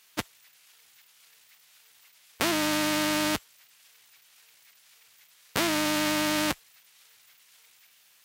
CD Walkman - No Disc (Edit)
Induction Coil (Coil Pick-up) recordings of a Sony Walkman CD player with no disc
Electronics, ambience, field-recording, abstract, soundscape